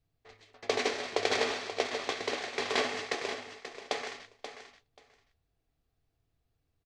Rhythmic sounds of glass mancala pieces in their metal container.
clatter, game, glass, mancala, metal, rhythm